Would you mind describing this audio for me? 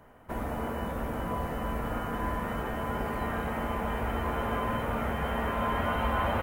AIRPLANES TAKEOFF ZAVENTEM
Different takes off at the end of the runway 25L at Brussels Airport. Recorded with a Sennheiser MKH60 slightly mixed with a Rode NT4 on a Sound Devices 664.